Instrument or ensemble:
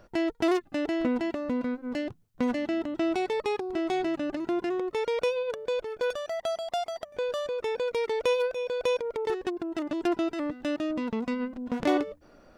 acoustic guitar